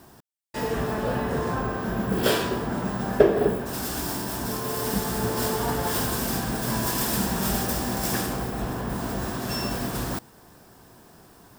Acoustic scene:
cafe